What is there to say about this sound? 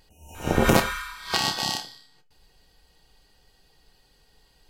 Attacks and Decays - Double Hit 1
Same timbre used throughout this sample pack. Clearly defined "rise" with a double concluding "hit". More effect than percussion.
electronc, experimental, hit, spectral, synthetic